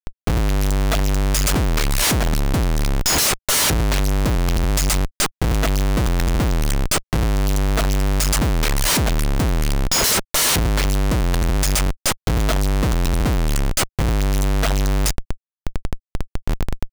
valine-drums
valine, drums, track, full